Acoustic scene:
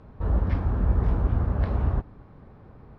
park